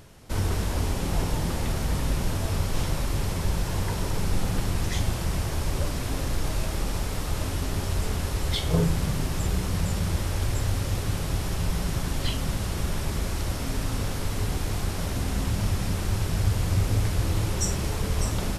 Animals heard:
Flame-rumped Tanager